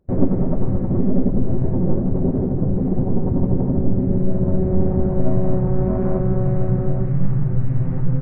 Massive drop
Big sting that peacefully concludes
filtered, slowing, mechanical, down, vast